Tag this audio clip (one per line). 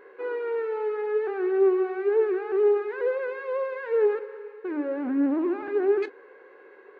ethnic
synthesizer
viet-nam
vocal